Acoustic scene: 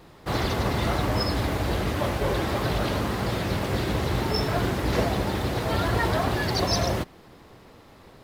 residential area